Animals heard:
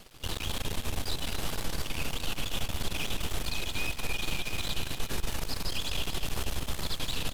Red-eyed Vireo, Tufted Titmouse